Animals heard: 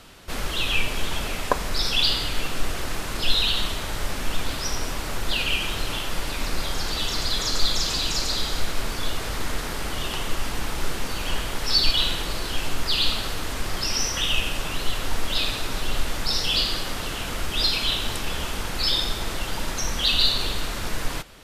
Ovenbird, Red-eyed Vireo